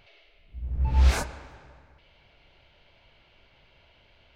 HUD-OPEN01
beep, bleep, blip, click, event, game, hud, sfx, startup